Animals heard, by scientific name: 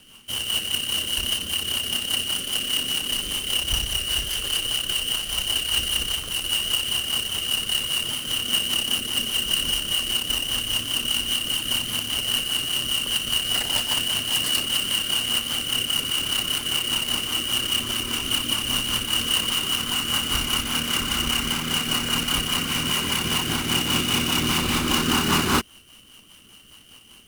Oecanthus pellucens